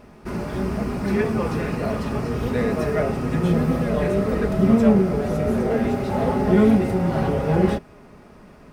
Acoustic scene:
subway